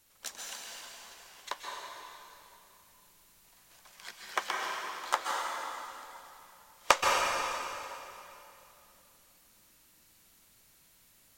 A box of something like cereal being open and closed.